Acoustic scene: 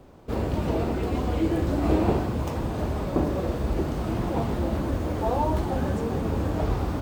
subway station